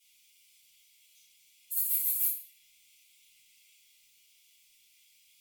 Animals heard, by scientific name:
Ephippiger diurnus